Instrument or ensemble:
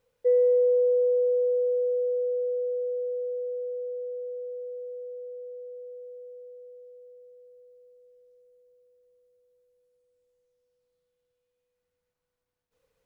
vibraphone